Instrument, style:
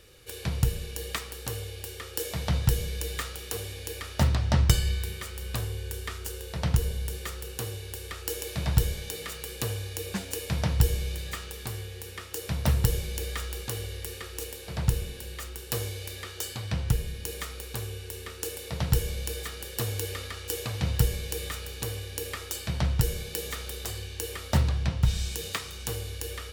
drum kit, latin